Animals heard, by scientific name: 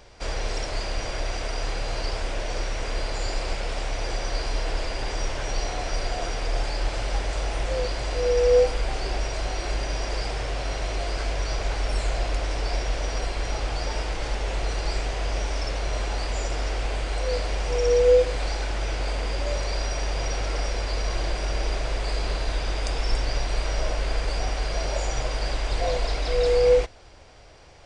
Adenomera marmorata